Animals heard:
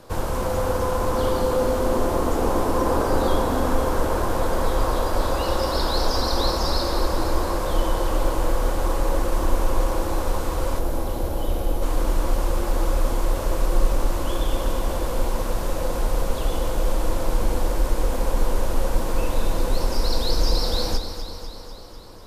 Common Yellowthroat, Ovenbird, Red-eyed Vireo